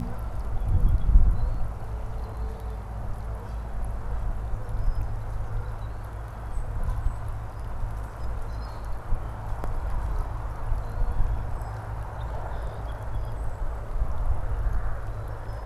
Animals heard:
Canada Goose, Common Grackle, Rusty Blackbird, Song Sparrow